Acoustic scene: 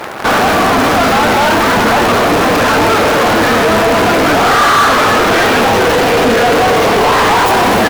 park